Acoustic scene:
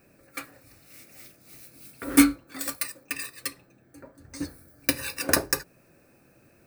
kitchen